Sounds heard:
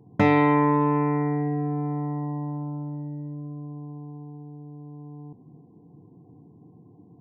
acoustic guitar, guitar, plucked string instrument, musical instrument, music